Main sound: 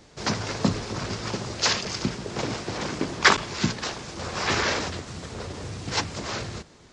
footsteps